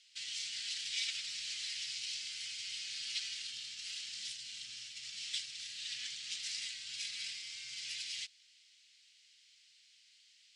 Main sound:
insect buzz